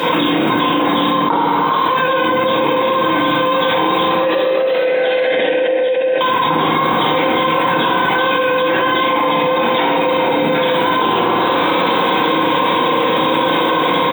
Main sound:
mosquito